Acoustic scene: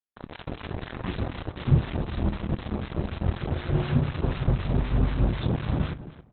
bus